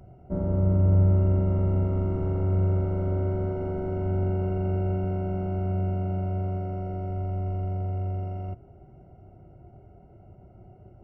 Somewhat creepy bass drone made with vst synths. No other processing added.